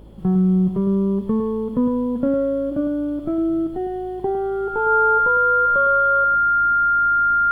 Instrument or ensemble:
electric guitar